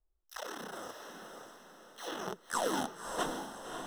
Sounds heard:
packing tape and duct tape, domestic sounds and home sounds